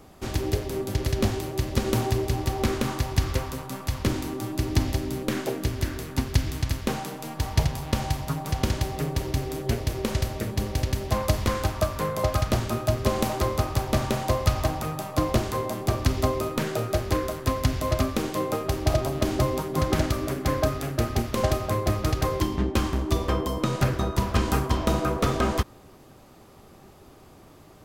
(Nov-17-2020)
Strange music fragment
Drums, synthesizers & a bass line